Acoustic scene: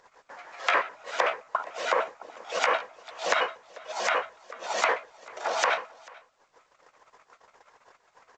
kitchen